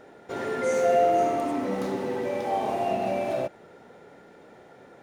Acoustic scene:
subway station